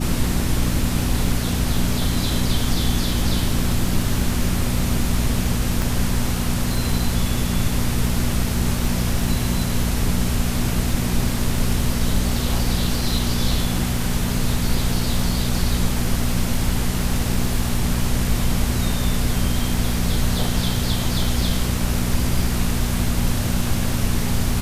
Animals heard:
Black-capped Chickadee, Black-throated Green Warbler, Ovenbird